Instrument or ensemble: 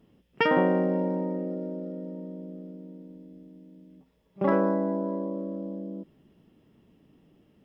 electric guitar